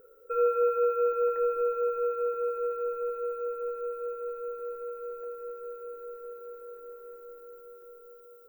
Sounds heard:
musical instrument, music